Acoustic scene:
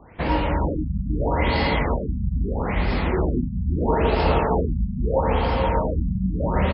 subway station